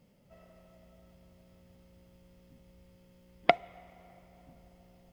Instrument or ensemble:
electric guitar